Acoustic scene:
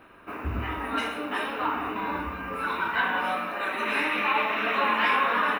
cafe